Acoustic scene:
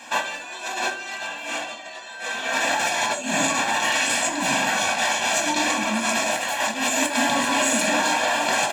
subway station